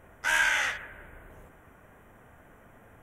Most likely a crow (slight chance it was a raven) doing it's thing. Fadein/out applied. (Edited in Audacity)
Zoom H2n, XY mode